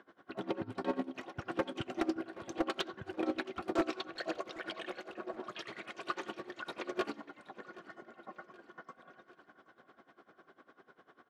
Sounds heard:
sink (filling or washing), water tap and faucet, domestic sounds and home sounds